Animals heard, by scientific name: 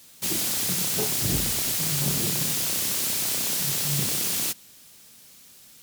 Pteronemobius lineolatus